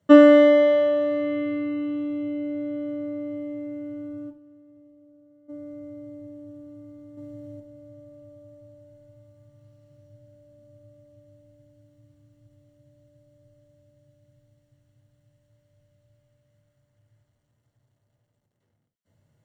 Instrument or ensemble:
grand piano